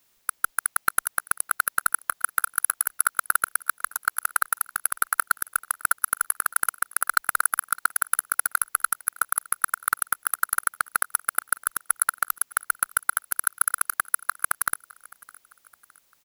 droplets noise 50-150
Dripping drops within 50 and 150 ms. Made in puredata.
puredata, drop, noise, filter, synthesis, attack, decay